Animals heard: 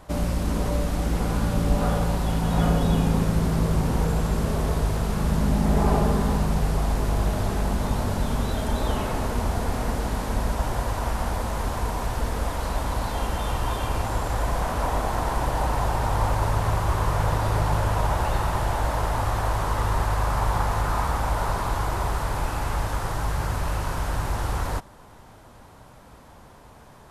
Veery